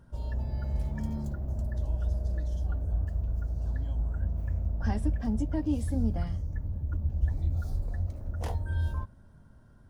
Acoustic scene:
car